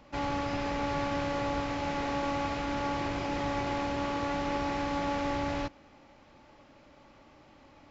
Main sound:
fan